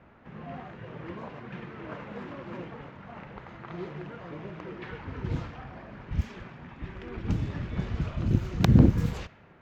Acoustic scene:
park